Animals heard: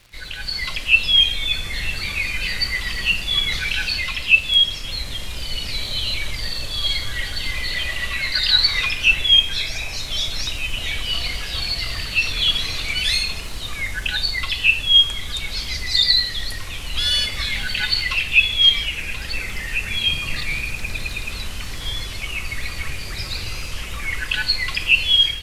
Apapane, Hawaii Akepa, Hawaii Amakihi, Iiwi